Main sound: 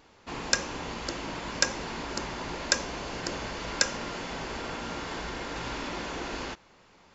valve